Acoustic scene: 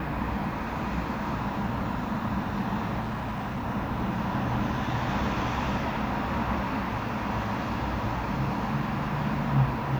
residential area